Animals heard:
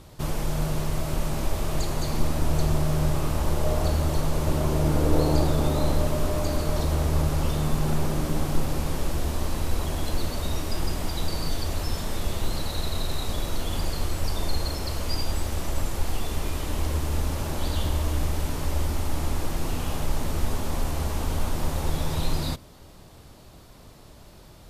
Eastern Wood pewee, Ovenbird, Winter Wren